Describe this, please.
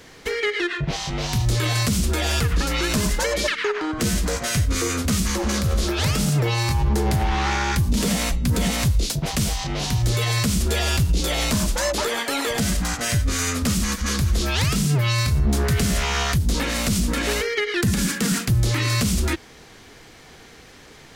Capital Breaker Template 01
This is a clip of the first process of my new track, for anybody to use.
mastering, layering, drum, compression, limiting, synth, kick, snare, hat, EQ, parametric, bass, perc